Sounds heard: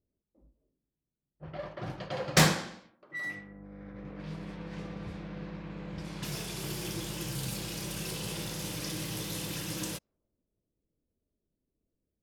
microwave, running water